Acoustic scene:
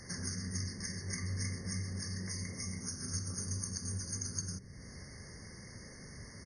restroom